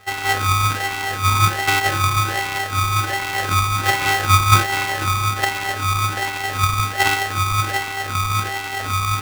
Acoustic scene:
cafe